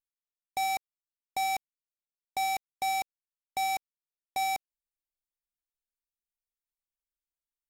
KUMCU Gamze 2019 2020 Checkout
This sound was created using Audacity.
I generated a square tone with a frequency of 770Hz and an amplitude of 0,4 for a duration of 0,2sec to create a scan effect. Then I duplicated this sound 7 times at random times to create the impression of a cashier scanning several products. I used silent noise to fill the blank between the sounds. Finally, I added reverberation to the scanning sound with the following settings :
> size of the room: 40%
> pre-delay: 10ms
> reverberation: 35%
> amortization: 50%
> low tones: 100%
> high tones: 100%
> Wet Gain: -3 dB
> Gain Dry: -1 dB
> stereo width: 100%
Checkout, scan, store